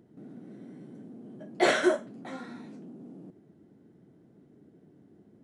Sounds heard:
cough, respiratory sounds